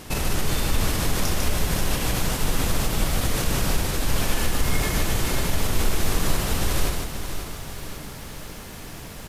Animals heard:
Hermit Thrush